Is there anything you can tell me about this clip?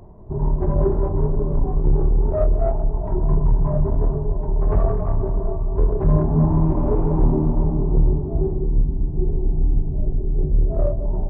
A nice Ambient i´ve made with padshop-pro.
If you wanna use it for your work just notice me in the credits.
For individual sounddesign or foley for movies or games just hit me up.